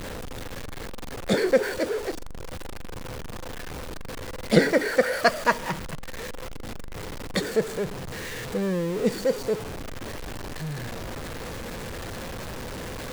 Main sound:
cough